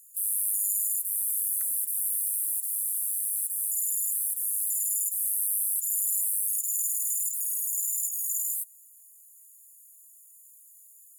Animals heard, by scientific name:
Neoconocephalus triops